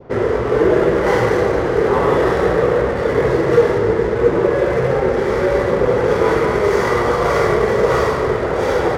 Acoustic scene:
restaurant